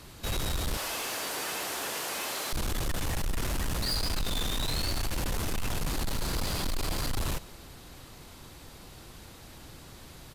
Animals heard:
Chipping Sparrow, Eastern Wood pewee, Red-breasted Nuthatch, White-throated Sparrow